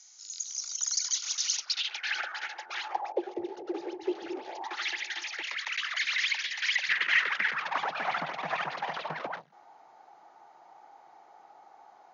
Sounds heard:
insect, wild animals, animal